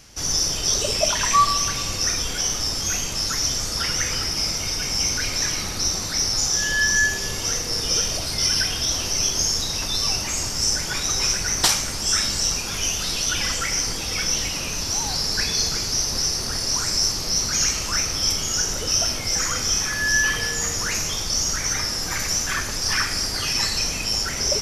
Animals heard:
Black-billed Thrush, Bluish-fronted Jacamar, Buff-throated Saltator, Piratic Flycatcher, Russet-backed Oropendola, Undulated Tinamou, White-winged Becard, unidentified bird